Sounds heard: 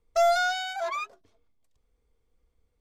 wind instrument and woodwind instrument, musical instrument, music